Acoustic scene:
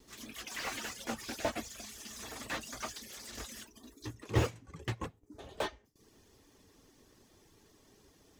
kitchen